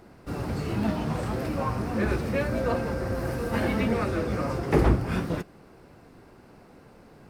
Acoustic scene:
subway